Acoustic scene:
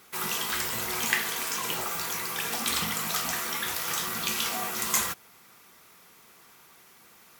restroom